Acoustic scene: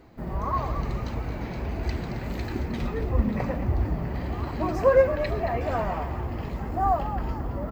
street